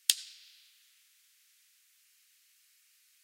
Closing book in church
The sound of a book being closed in church.
From old recordings I made for a project, atleast ten years old. Can't remember the microphone used but I think it was some stereo model by Audio Technica, recorded onto DAT-tape.
close, church, book, reverb